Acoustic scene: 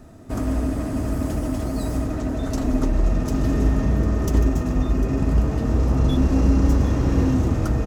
bus